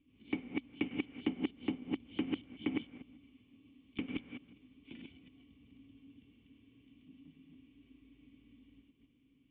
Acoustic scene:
kitchen